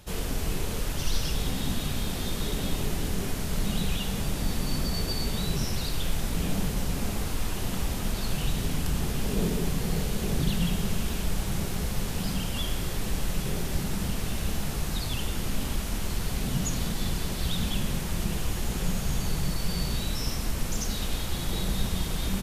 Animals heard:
Black-capped Chickadee, Black-throated Green Warbler, Red-eyed Vireo